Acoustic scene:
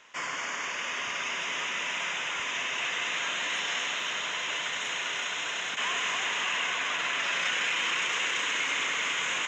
street